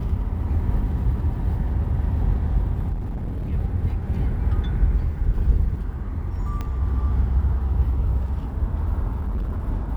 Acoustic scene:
car